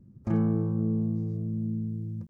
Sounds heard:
electric guitar, strum, guitar, plucked string instrument, musical instrument, music